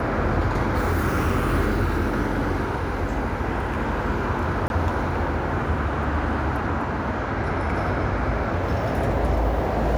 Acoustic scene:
street